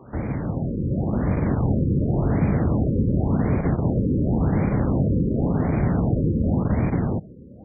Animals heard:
Unknown